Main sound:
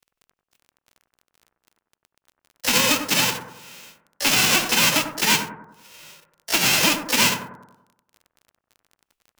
cough